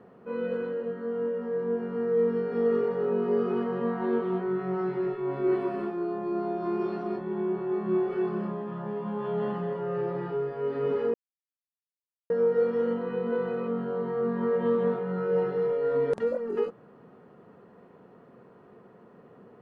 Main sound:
piano